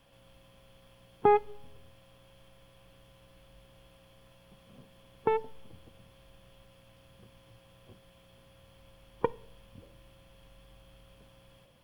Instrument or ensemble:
electric guitar